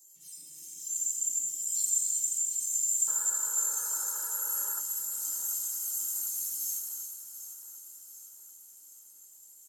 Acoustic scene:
subway